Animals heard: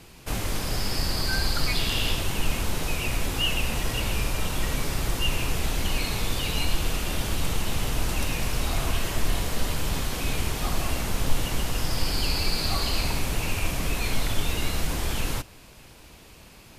American Robin, Eastern Wood pewee, Pine Warbler, Red-winged Blackbird, Wood Thrush